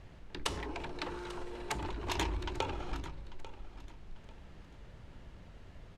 VHS Cassette Eject
Ejecting a VHS cassette from a Philips VR6585 VCR. Recorded with a Zoom H5 and a XYH-5 stereo mic.
machine, vcr, player, recorder, vhs, mechanical, cassette, tape